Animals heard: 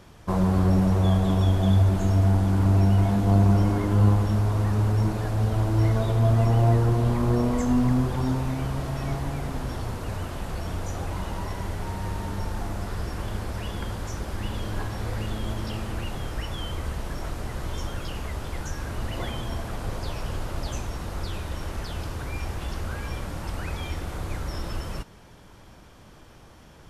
Melodious Blackbird, Rufous-naped Wren